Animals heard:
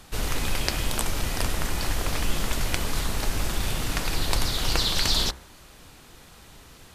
Ovenbird, Red-breasted Nuthatch, Red-eyed Vireo